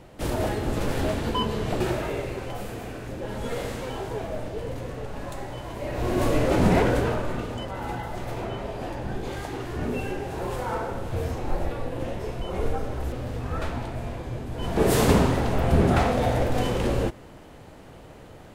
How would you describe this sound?
gravacion de sonido de gente que esta en el mercado pagando en el caja de pagos
mercado, super-market